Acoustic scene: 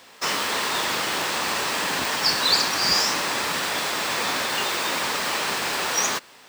park